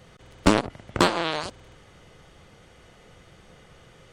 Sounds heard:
fart